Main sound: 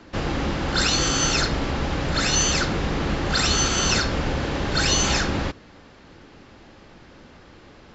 slide rail